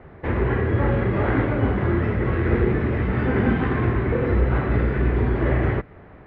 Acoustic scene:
crowded indoor